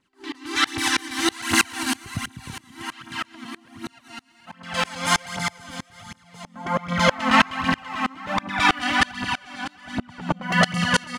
Oblong - FUNX STEM
I think this is a side chain out put I did this with a Yamaha Motif keyed off a un known BPM beat. Maybe 120 or 140.